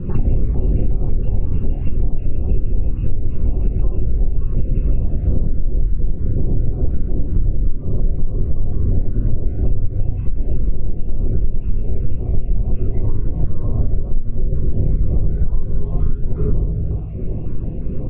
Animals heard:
Black-capped Chickadee, Canada Goose, Northern Cardinal, Northern Flicker